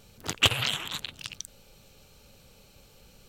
Step on a slug (Splat!) 1
splat, muddy, mud, cartoon, boots, quicksand, gross, squish, wet, slug, ooze, slime